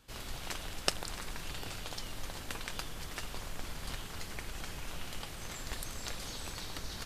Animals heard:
Blackburnian Warbler